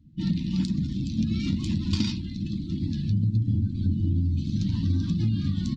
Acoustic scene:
restaurant